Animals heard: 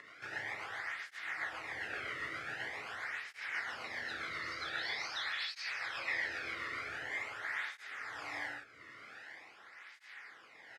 American Robin, Common Yellowthroat